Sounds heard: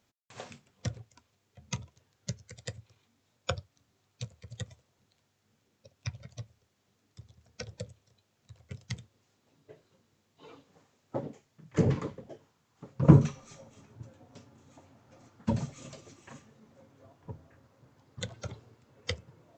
keyboard typing, window open close